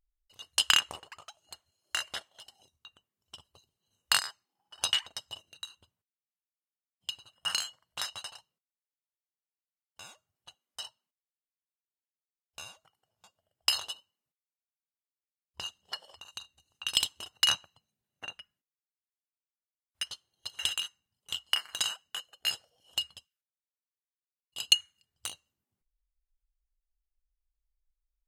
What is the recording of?
Glass Bottles 02
Small pile of glass bottles clinked together.
CAD E100S > Marantz PMD661
clink, glass-bottle, glass-bottles